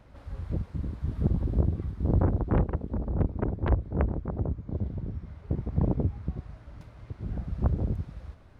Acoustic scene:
residential area